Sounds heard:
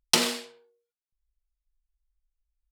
snare drum, drum, percussion, musical instrument, music